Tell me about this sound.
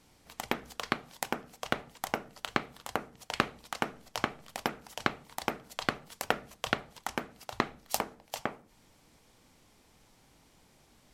ceramic 09c highheels run
Running on ceramic tiles: high heels. Recorded with a ZOOM H2 in a bathroom of a house, normalized with Audacity.
footstep, footsteps, steps